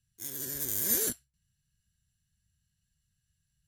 BS Zip 2
metallic effects using a bench vise fixed sawblade and some tools to hit, bend, manipulate.
Buzz, Zip, Rub, Grind, Scratch